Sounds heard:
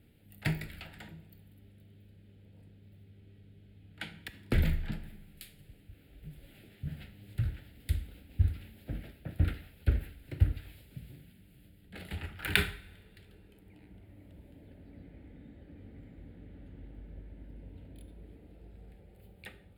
door open close, footsteps, window open close